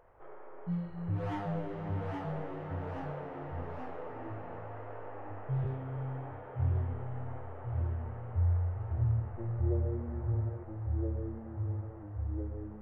ambient 0001 1-Audio-Bunt 3
DNB, NoizDumpster, VST, ambient, bunt, digital, drill, electronic, lesson, lo-fi, loop, noise, space, square-wave, synth-percussion, synthesized, tracker